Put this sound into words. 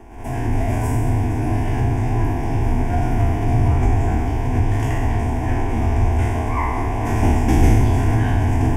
Ambience Train 1
It is taken inside the local train during the journey.
train, wagoon, transport, journey